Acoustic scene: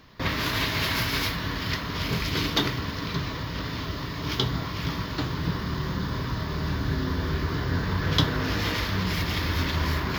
street